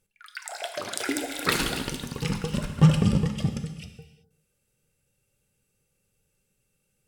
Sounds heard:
gurgling, water